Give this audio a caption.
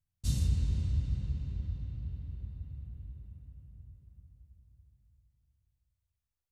Kick-bomb sound made in FL Studio. 4 Different kicks layered with a crash and a lot of reverb. Carefully EQ'd and compressed for maximum impact.